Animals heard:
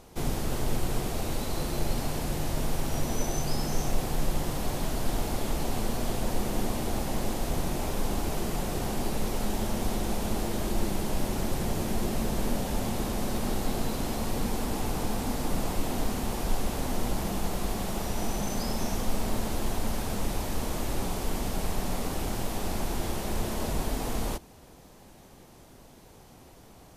Black-throated Green Warbler, Ovenbird, Yellow-rumped Warbler